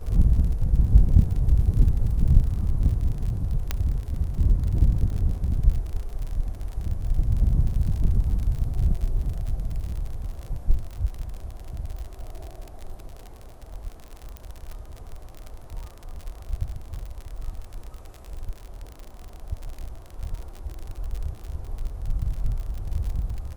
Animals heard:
American Crow